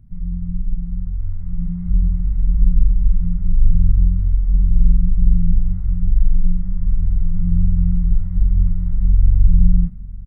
ambient spacecraft hum
An ominous ambient background hum that is heavy on the bass and with other layers to add subtle complexity. Loopable. Good for a dramatic scene on a space ship to add tension. Created in Adobe Audition.
space, hum, alien, scifi, bassy, bass, ambiance, background, spaceship, ship, space-craft, ambient, sci-fi, loop, spacecraft, space-ship